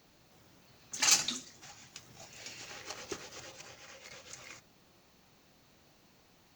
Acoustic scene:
kitchen